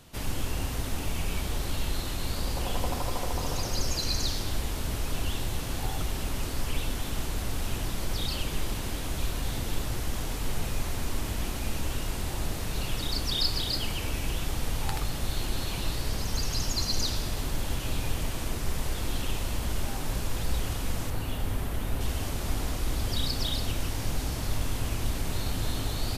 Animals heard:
Black-throated Blue Warbler, Chestnut-sided Warbler, Mourning Warbler, Red-eyed Vireo